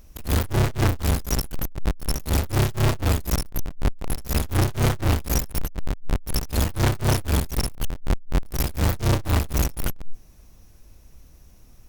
There's been a breach in the hackframe. Prepare to launch diagnostic security mi55iles.
abstract, crunchy, digital, fold, electric, sound-design, sfx, breach, glitch, hack, sounddesign, robobrain, glitchmachine, strange, buzz, noise, machine, generate, droid, interface, telemetry, sound-effect, electronic, future, click, soundeffect, distorted, sci-fi, robotic, diagnostics